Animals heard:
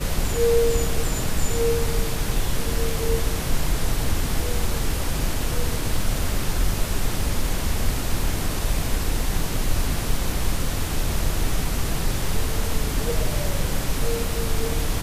Golden-crowned Kinglet, Mourning Dove